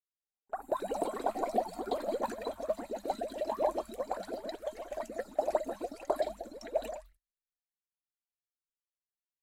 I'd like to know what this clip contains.
Bubble Long Sequence
Heavy bubble sequence deep in water with air can
Air, Bubbles, Long